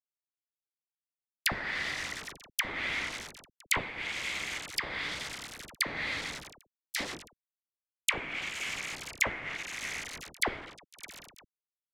snapping in stairway
Fingersnapping in a stairway with a lot of echo